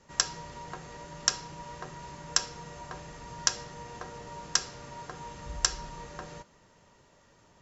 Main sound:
valve